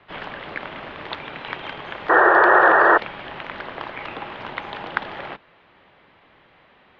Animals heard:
Gray Catbird, Wood Thrush